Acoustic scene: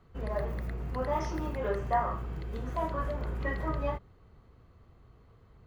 subway